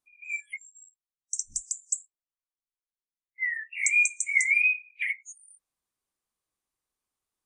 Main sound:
bird chirp